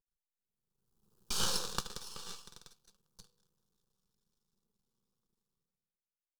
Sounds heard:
hiss